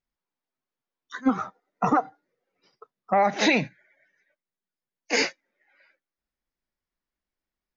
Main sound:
sneeze